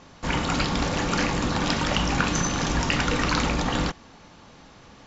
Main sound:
pump